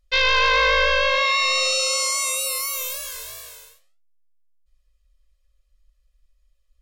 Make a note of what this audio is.
Medium high pitched FM synth with inharmonic
spectrum in narrow bands, sweeping upwards with shimmering reverberant
spectrum. Same patch as other "interdimensional" sounds, but center
frequency makes a huge difference in how operators behave.
horror, sci-fi, sound-effect, synth